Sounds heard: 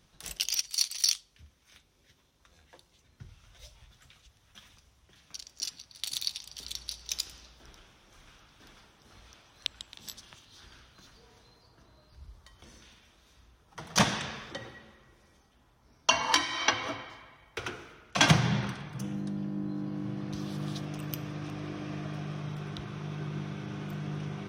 cutlery dishes, footsteps, keychain, microwave